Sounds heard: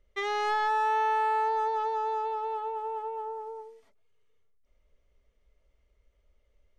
wind instrument and woodwind instrument, musical instrument, music